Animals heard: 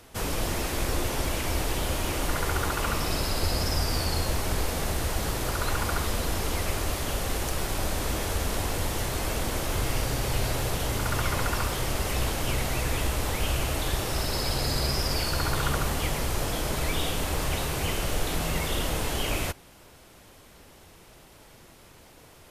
American Robin, Common Raven, Orange-crowned Warbler, Red-breasted Nuthatch